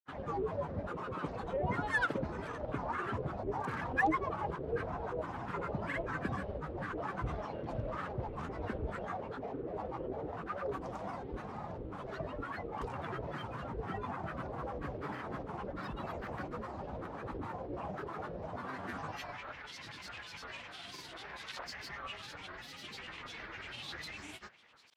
Funfair Atmosphere 1 - Heaton Park
Funfair Atmosphere - Heaton Park, Manchester. April 2011
atmosphere, heaton, crowd, funfair, park, people